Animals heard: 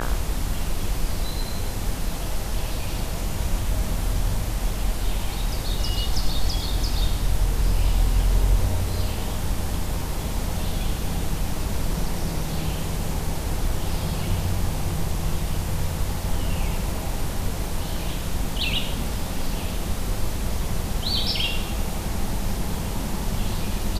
Black-throated Green Warbler, Hermit Thrush, Ovenbird, Red-eyed Vireo